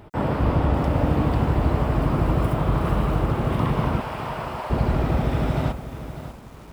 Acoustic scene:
residential area